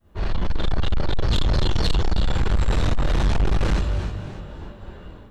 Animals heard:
Golden-crowned Kinglet, Ovenbird, Winter Wren